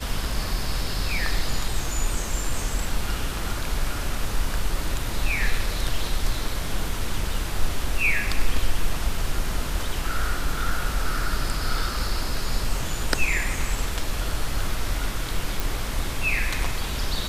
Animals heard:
American Crow, Blackburnian Warbler, Ovenbird, Pine Warbler, Veery